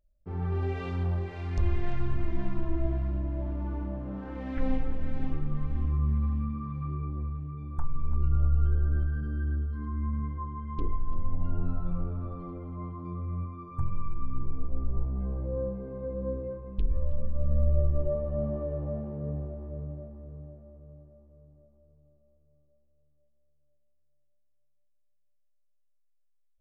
epic ambient track
simple track made with Fl Studio 20
It's an ambient track in a style that will be called "proto-dungeon synth"
ambient, barbarian, cry, dungeon, warrior